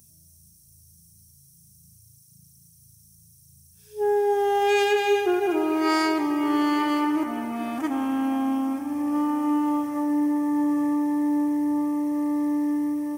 Duduk Armenian Sample Sound
woodwind, duduk, double-reed, aerophone